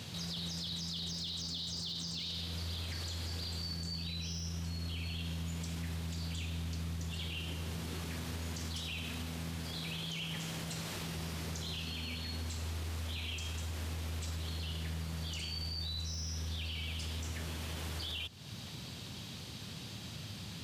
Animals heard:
Black-throated Green Warbler, Ovenbird, Red-eyed Vireo